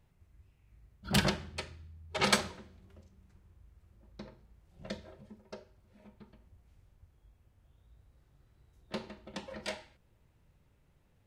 window with heavy metal frame latch open close creak squeak various
close, creak, frame, heavy, latch, metal, open, squeak, window